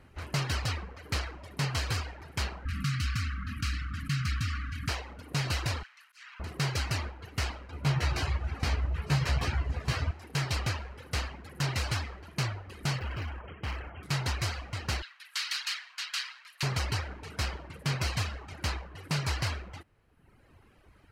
Tribal DFAM 120bpm
Part of assortment of sounds made with my modular synth and effects.